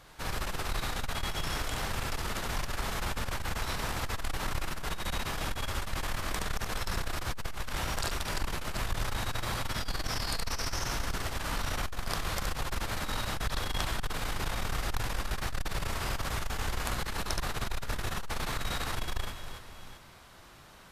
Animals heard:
Black-capped Chickadee, Black-throated Blue Warbler, Black-throated Green Warbler, Hairy Woodpecker, Winter Wren